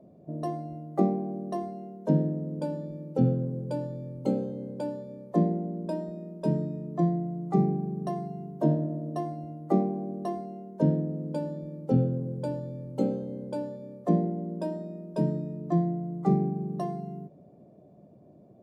SFX for the game "In search of the fallen star". This is the song that plays in the forest section.
ambience, atmosphere, calm, midi, music